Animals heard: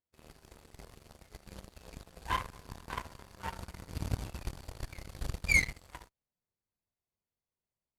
Yellow-backed Oriole